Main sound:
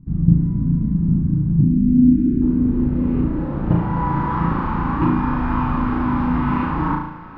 slide rail